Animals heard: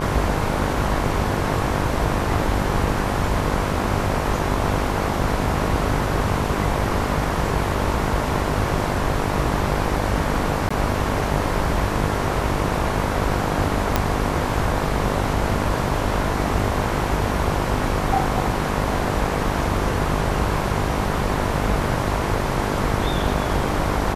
unidentified bird